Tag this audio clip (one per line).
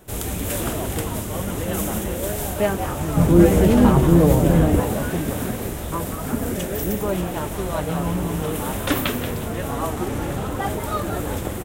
multi-cultural
turkish
cultural
dutch
netherlands
binaural
moroccan
field-recording
market
multi